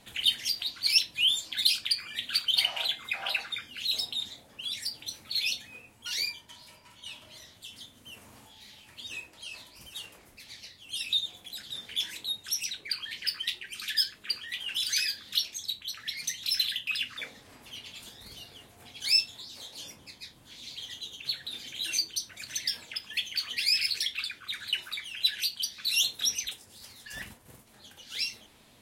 birds-inbigcage
Sound of birds in a cage
Own recording, zoom H4N